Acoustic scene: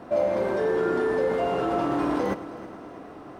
subway station